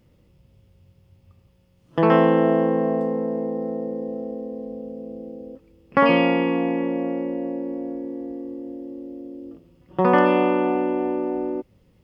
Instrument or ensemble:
electric guitar